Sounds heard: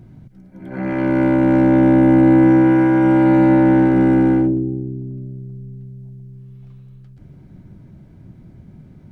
bowed string instrument, musical instrument, music